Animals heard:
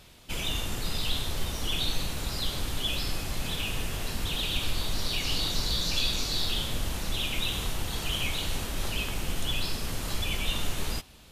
Ovenbird, Red-eyed Vireo, Winter Wren